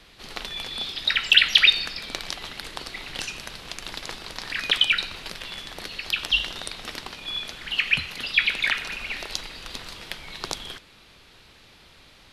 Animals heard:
Iiwi, Omao